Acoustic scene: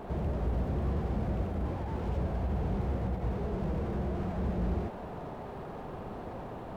park